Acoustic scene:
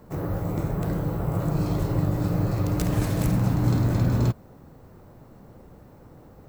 elevator